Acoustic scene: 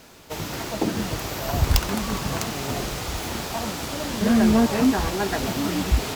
park